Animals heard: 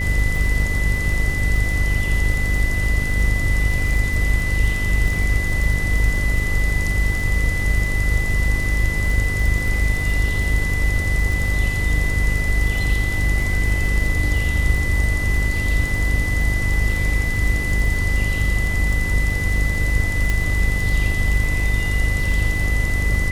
Red-eyed Vireo